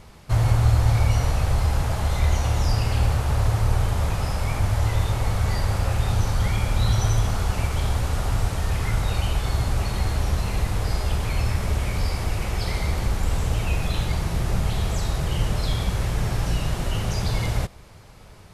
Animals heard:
Gray Catbird